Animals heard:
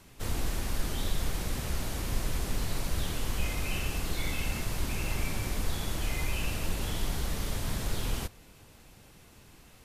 American Robin, Blue-headed Vireo